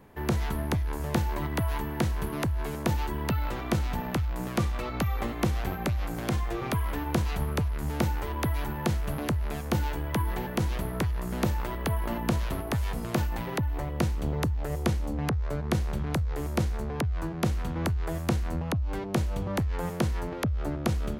A trance esque short loop with a snappy kick drum
funky, happy, loop, music, nice